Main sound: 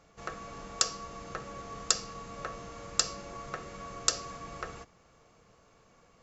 valve